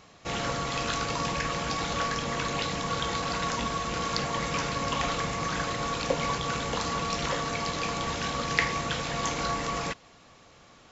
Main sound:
pump